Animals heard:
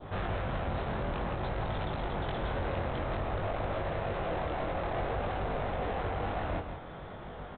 Song Sparrow